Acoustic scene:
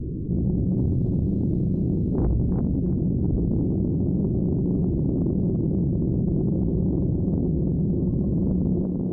subway